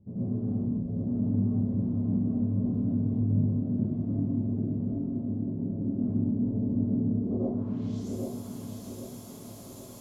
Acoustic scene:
restroom